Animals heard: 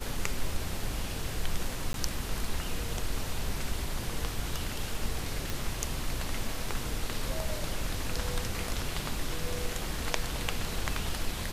Mourning Dove